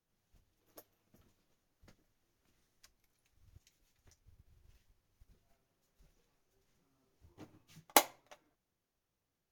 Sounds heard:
footsteps, light switch